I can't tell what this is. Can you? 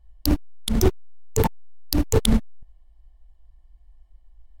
A soft pillow HIT LOOP!